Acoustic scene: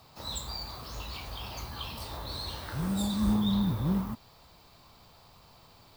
park